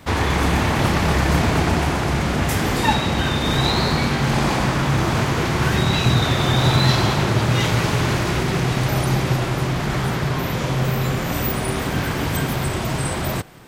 traffic heavy throaty downtown Havana, Cuba 2008